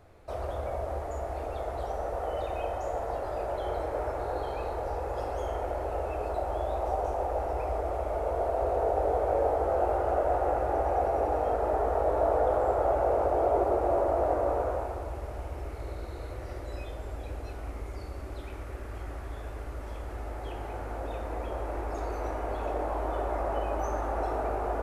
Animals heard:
Gray Catbird, Song Sparrow